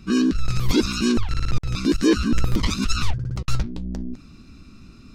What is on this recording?
Abstract Glitch Effects 006
Abstract Glitch Effects
Electric, Design, Random, Weird, Sound-Design, Sound, Effects, Sci-fi, Glitch, Abstract